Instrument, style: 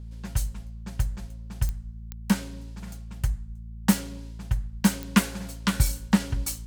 drum kit, hiphop